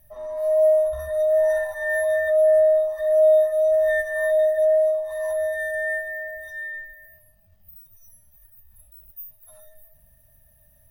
Tono Corto agudo 13sec
bohemia glass glasses wine flute violin jangle tinkle clank cling clang clink chink ring
clang, glass, jangle, clink, glasses, cling, wine, flute, bohemia, violin, tinkle, ring, chink, clank